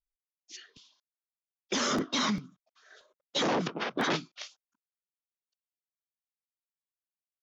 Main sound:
laughter